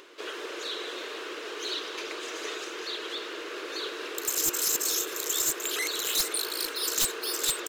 ag05aug2012 bpd1k
Annas-Hummingbird, avian-acoustics